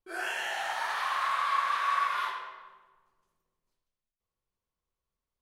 Male Scream 6
Male screaming in a reverberant hall.
Recorded with:
Zoom H4n
agony, cry, dungeon, fear, hoes, human, male, pain, reverb, schrill, screak, scream, screech, shriek, squall, squeal, steven, torment, yell